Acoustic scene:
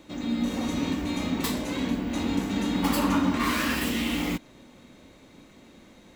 cafe